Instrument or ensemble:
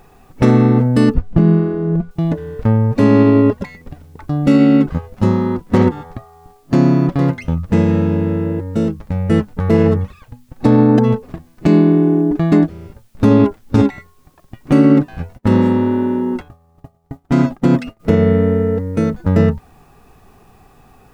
acoustic guitar